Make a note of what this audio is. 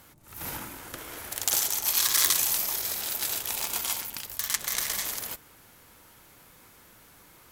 coffeeBeans coffeeMachine
Pour coffee beans into container of coffee machine.
XY-Stereo.
coffee-machine, coffee, coffee-beans, office